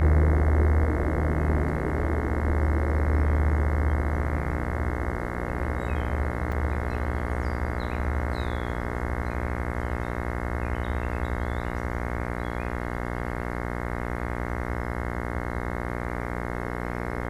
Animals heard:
Gray Catbird